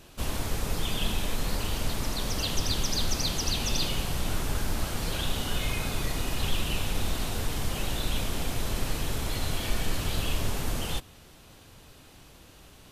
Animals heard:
Eastern Wood pewee, Ovenbird, Red-eyed Vireo, Wood Thrush